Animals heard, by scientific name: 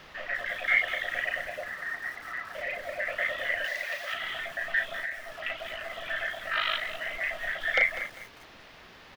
Boana bischoffi, Rhinella icterica, Scinax perereca, Sphaenorhynchus surdus